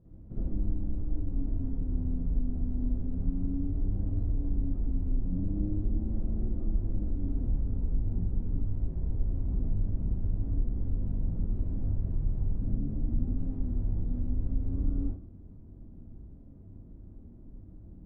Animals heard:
American Crow, American Goldfinch, Blue-headed Vireo